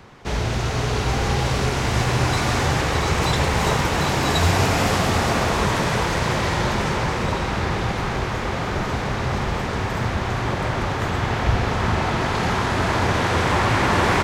traffic light from 3rd floor window or balcony NYC, USA
or, window, light, 3rd, from, NYC, balcony, traffic, floor, USA